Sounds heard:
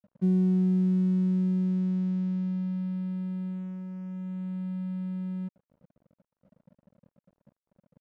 bass guitar, guitar, plucked string instrument, musical instrument, music